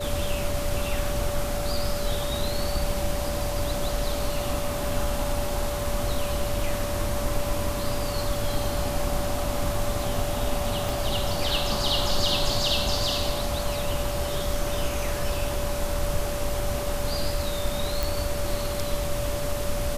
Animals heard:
Blue-headed Vireo, Brown Creeper, Chestnut-sided Warbler, Eastern Wood pewee, Ovenbird, Scarlet Tanager, Veery